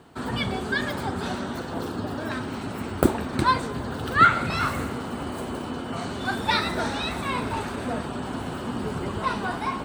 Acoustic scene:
park